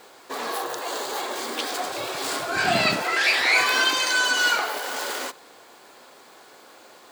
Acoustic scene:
residential area